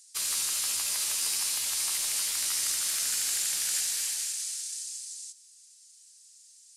Industrial Texture (130)
130bpm, Ambient, Dark, Deep, drone, Industrial, Pad